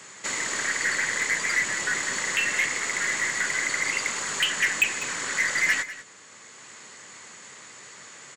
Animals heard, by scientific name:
Boana bischoffi, Sphaenorhynchus surdus